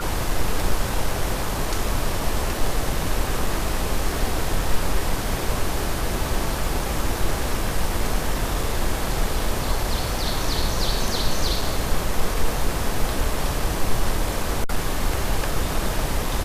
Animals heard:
Ovenbird